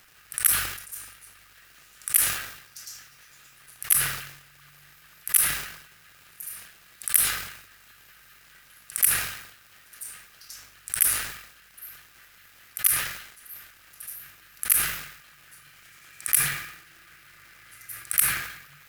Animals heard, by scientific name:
Parasteropleurus perezii